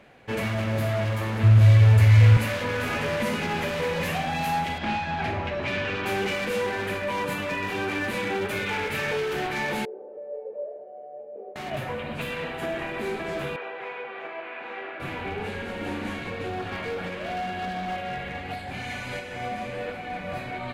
South Kensington - Busker in station
london, ambience, soundscape, ambient, city, background-sound, ambiance, general-noise, atmosphere, field-recording